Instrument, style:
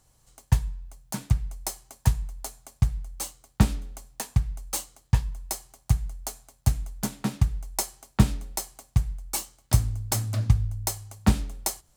drum kit, reggae